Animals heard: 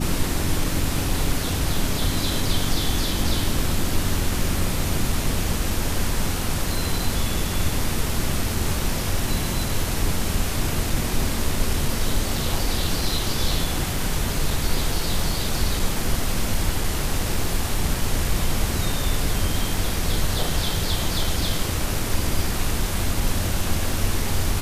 Black-capped Chickadee, Black-throated Green Warbler, Ovenbird